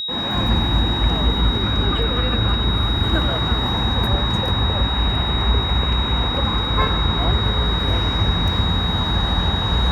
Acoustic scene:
street